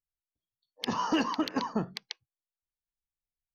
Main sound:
cough